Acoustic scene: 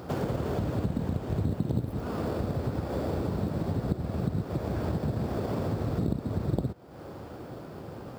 park